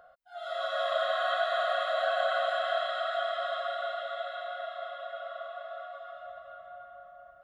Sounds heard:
singing, musical instrument, human voice, music